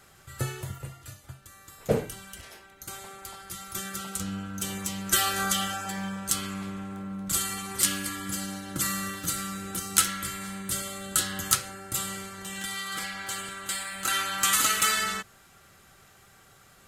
Taishōgoto? Taisho koto? Nardan harp? Keyboard-koto? Typewriter-koto? Nagoya Harp? Banjo-keyboard? Bul-bul-tarang? Indian banjo? Japan Banjo? Benju? Akkordolia? Kottafoshi? Medolin?
The father of a Japanese friend of mine bought this instrument for cheap in a local thrift shop. I didn't know of its existence. I believe it's supposed to be a keyboard version of the strummed (plectrum) Japanese koto. For some reason it felt more indian than Japanese to me, or middle eastern, probably because of the drone-string.
Zoom H2n MS-stereo recording.